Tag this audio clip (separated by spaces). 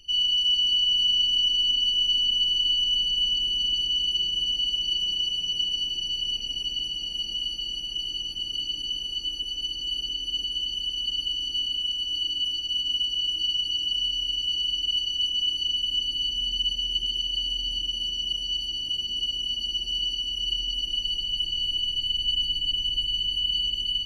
ambient drone multisample overtones pad